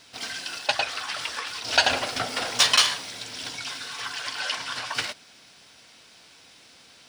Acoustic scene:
kitchen